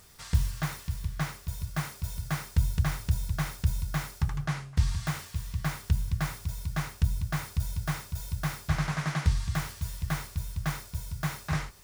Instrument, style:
drum kit, jazz